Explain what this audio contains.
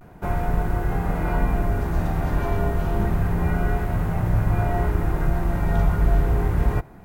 distant churchbells
Shortly before 10 am on a Sunday morning in Hanover / Germany. Churchbells from at least two churches. Sennheiser MKH40 microphones, Shure FP-24 preamp into LS-10 recorder.
bells, church, churchbells, city, field-recording, town